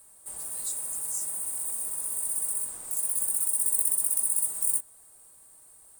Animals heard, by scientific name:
Tettigonia viridissima